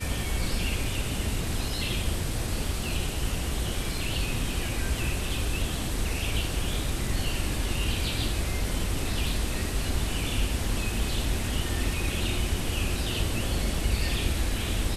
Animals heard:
Red-eyed Vireo, Wood Thrush